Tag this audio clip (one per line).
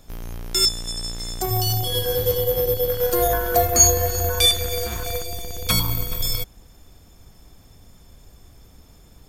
cinema
melody
glitch
idm
soundscape